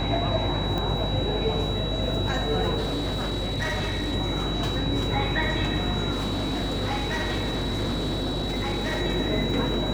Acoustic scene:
subway station